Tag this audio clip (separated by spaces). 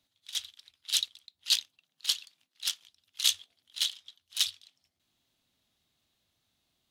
viento Cascos mar